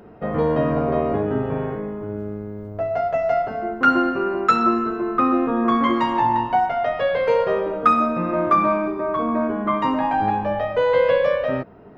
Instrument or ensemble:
solo piano